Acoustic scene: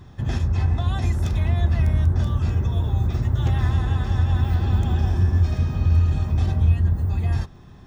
car